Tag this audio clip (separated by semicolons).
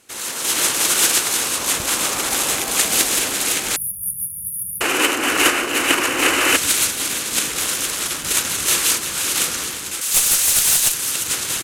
field-recording; flapping; plastic; wind